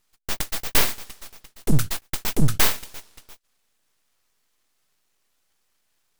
chillout beat
An ambient drum loop created on flstudio, hats have added delay
130-bpm, ambient, beat, chill-out, drum, loop